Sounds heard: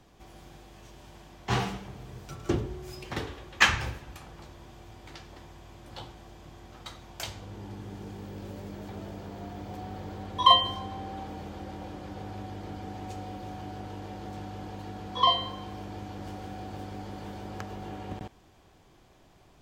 microwave, phone ringing